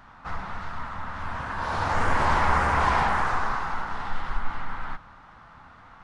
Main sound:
car